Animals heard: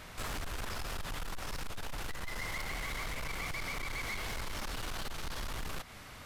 Blackburnian Warbler, Ovenbird, Pileated Woodpecker